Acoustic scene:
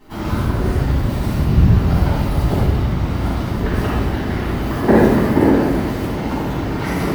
residential area